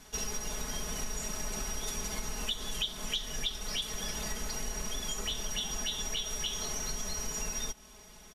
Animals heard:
Gray Apalis